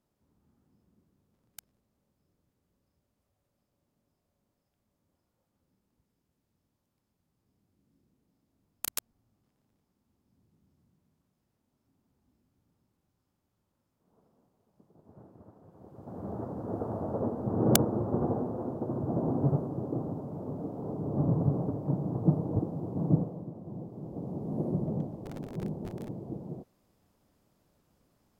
recorded outside my house with Tascom DR-07mkII